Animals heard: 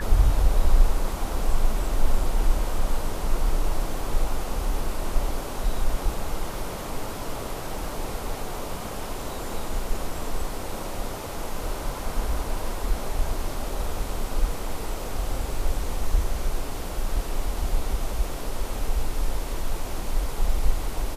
Golden-crowned Kinglet, Mountain Chickadee